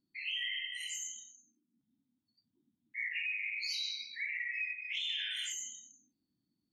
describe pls
one lonesome bird that lives in a tree on the neighbour's court. I recorded the tweets early in the morning from my balcony testing a rØde videomc pro. There was some far away plane noise that I've filtered down quite heavily, so that now the bird sounds kind of 'isolated' and maybe somehow synthetic. Additionaly I passed an EQ and a compressor (in Audacity).